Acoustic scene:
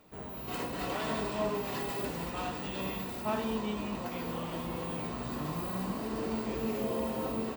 cafe